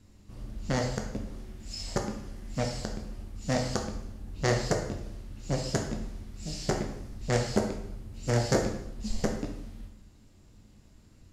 Bunny has his head petted and purrs.